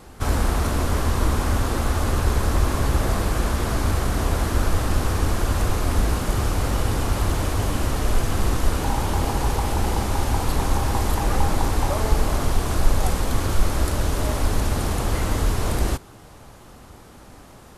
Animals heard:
Yellow-bellied Sapsucker